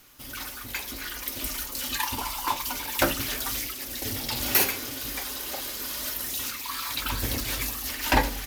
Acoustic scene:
kitchen